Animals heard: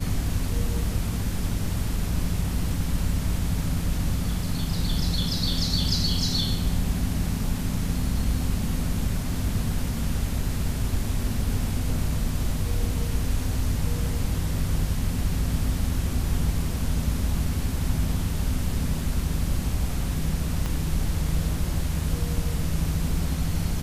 Black-throated Green Warbler, Mourning Dove, Ovenbird